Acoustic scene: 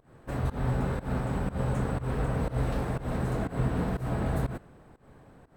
elevator